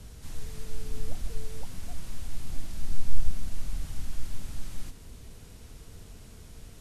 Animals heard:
Hawaiian Petrel